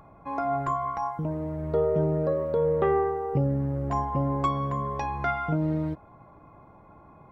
Sweet vibraphone melody over chorus and a little bass. All mixed through Audacity. Romantic reflection or interlude.
Sweet, Cinema, Transition, Interlude, Funky, Film, Loop, atmosphere, Romantic, Ambiance, Vibe